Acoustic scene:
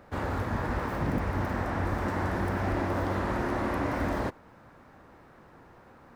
street